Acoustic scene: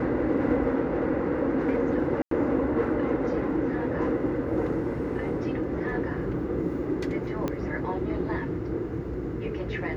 subway